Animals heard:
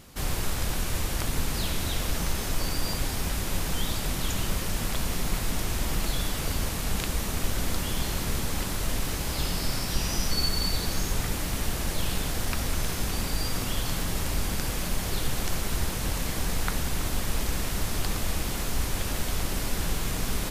Black-throated Green Warbler, Blue-headed Vireo